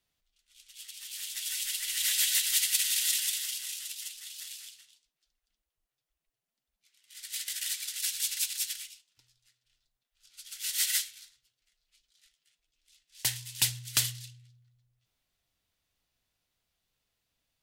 Jerusalema 124 bpm - Shekere - misc sounds
This is part of a set of drums and percussion recordings and loops.
Shekere misc sounds and effects.
I felt like making my own recording of the drums on the song Jerusalema by Master KG.
fx, jerusalema, percussion, shekere, sounds